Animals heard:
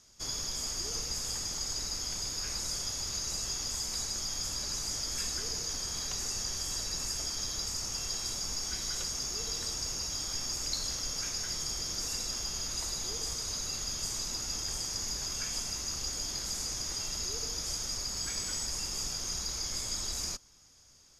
Amazonian Motmot, Hauxwell's Thrush, unidentified bird